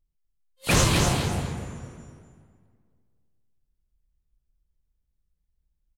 FUN-EXPLOSION01
A fun hit I used for several "instant" explosions in 2D animation.
bam, bang, boo, boom, cracker, explode, explosion, explosive, glitter, gun, july, kaboom, pop, pow, shot, tnt, xplode